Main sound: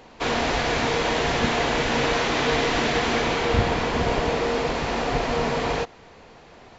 fan